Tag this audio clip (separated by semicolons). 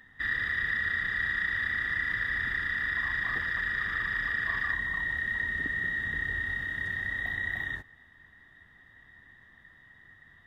jungle; marsh; pond; swamp; toads